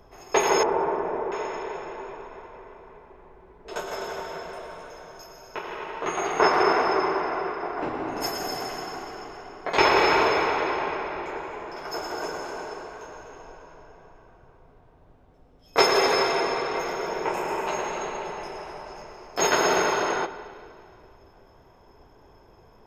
19 Metal falling; screws falling; distant; reverb; dverb
Screws falling with Dverb added for a more dramatic and atmospheric feel